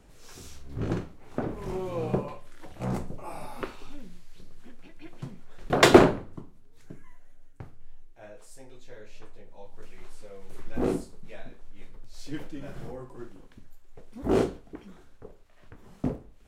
Chairs Dragging Across Stone Floor
Number of chairs being dragged across a hard floor in an otherwise quiet room. Ideal for subtle classroom atmos.